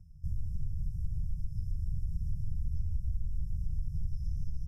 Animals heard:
Black-throated Blue Warbler, Eastern Wood pewee, Ovenbird, Red-eyed Vireo